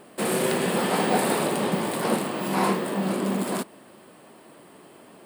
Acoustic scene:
bus